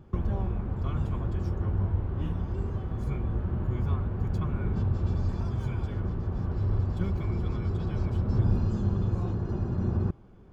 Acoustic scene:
car